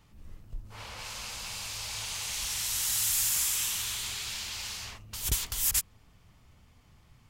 Dry Erase Fast
An eraser sliding across the chalk tray.
chalk-tray, eraser